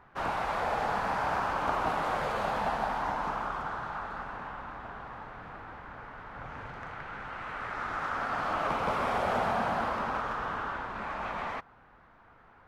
DVP Traffic Under Bridge
parkway, don, toronto, bridge, valley, subway, traffic, under, bys